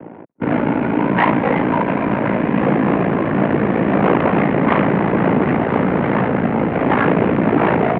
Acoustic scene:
subway